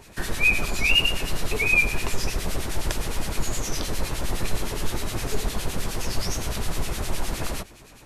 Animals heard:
Yellow-backed Oriole